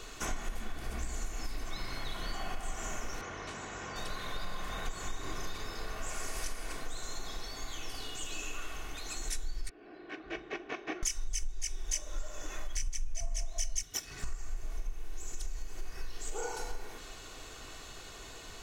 forest-bird (1)
Birds in the forest in the morning in the mountains of Darjeeling, Bengal